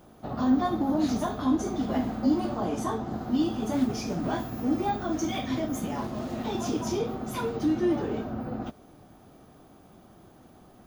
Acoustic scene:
bus